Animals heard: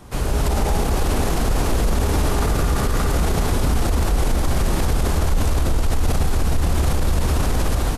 unidentified bird